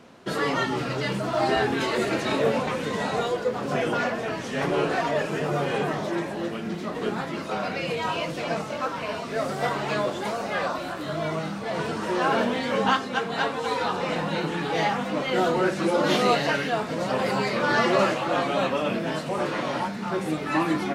pub ambience 1
Short recording of a British pub: 'The Gate' in Swinton, South Yorkshire.